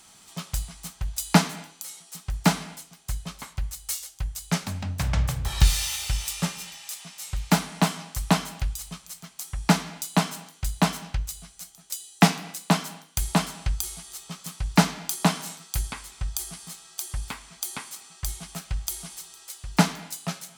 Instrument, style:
drum kit, funk